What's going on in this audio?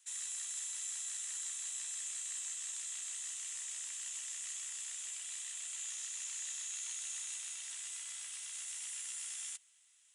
Oster76 barber clippers.